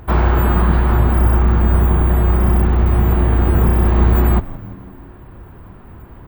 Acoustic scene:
bus